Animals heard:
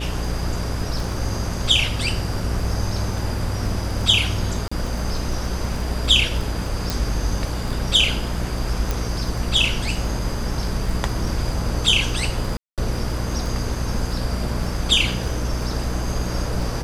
Boat-billed Flycatcher